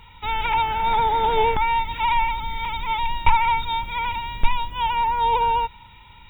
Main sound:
mosquito